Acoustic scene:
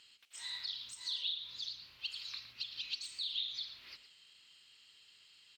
park